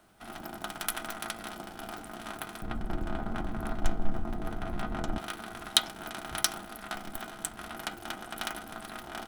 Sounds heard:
sink (filling or washing), water tap and faucet, domestic sounds and home sounds